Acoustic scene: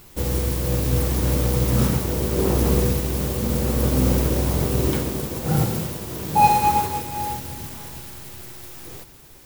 elevator